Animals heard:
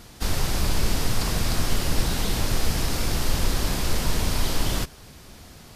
Red-eyed Vireo